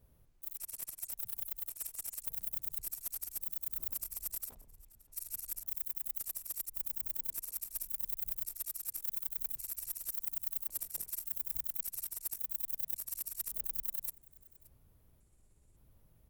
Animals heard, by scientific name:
Broughtonia domogledi